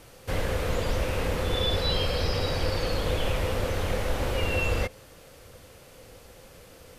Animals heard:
Hermit Thrush, Orange-crowned Warbler, Pacific-slope Flycatcher